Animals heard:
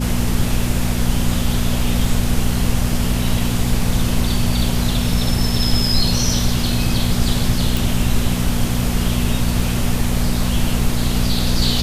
Black-throated Green Warbler, Ovenbird, Red-eyed Vireo